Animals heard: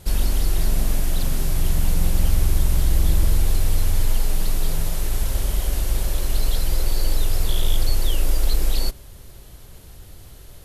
Eurasian Skylark, Hawaii Amakihi, House Finch